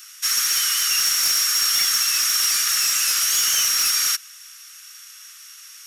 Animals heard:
Kikuyu White-eye